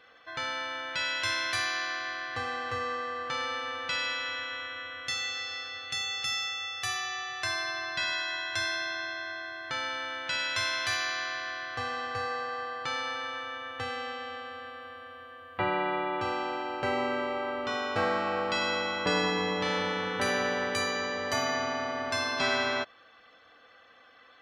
Hark, The Herald Angels Sing (Maas-Rowe Digital Carillon Player) Read below
This is a late upload, so by the time it gets moderated, it might be passed Christmas. But anyways, here it is. This is the last Maas-Rowe DCP (Digital Carillon Player) song that I promised I would upload in December. This is "Hark, The Herald Angels Sing", and it's another great song from the DCP. Oh, and this is also the last song from the Maas-Rowe songs that I currently have. This song is also dedicated to all my followers who followed me these passed many years. I've been a user here for a little over 9 years now, so I'm grateful that so many people like my sounds and want to use them. Let's make 2021 another great year full of more amazing sounds, and I will be sure to contribute a TON next year. I will be posting again in January., so have an amazing and safe Christmas and New Years. Talk to you all soon. Bye for now, guys.